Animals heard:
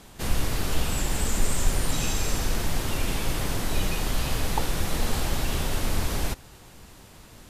Blackburnian Warbler, Red-eyed Vireo